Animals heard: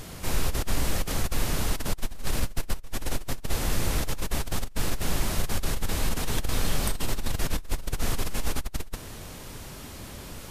Ovenbird